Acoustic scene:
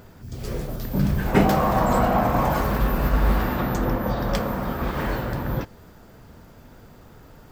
elevator